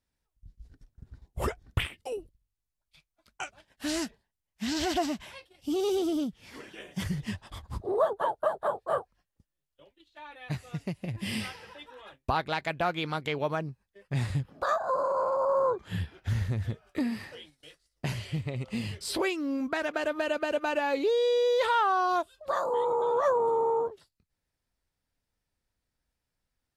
another clipping from professional recordings of famous vocal artist Luke Michaels
clip, funny, male, sfx, vocal